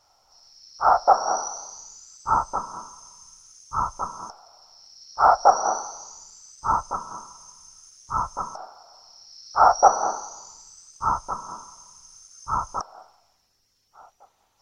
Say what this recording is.
preseknal shepot
A synthesized rhythmic whisper. Equipment used: E-Mu Ultraproteus.
breath, electronic, loop, whisper